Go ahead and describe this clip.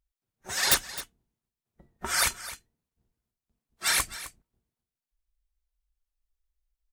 Weapon SwordDraw
A sword draw sound I made by scraping a machete on a sledge hammer. Recorded with my Walkman Mp3 Player/Recorder. Simulated stereo, digitally enhanced.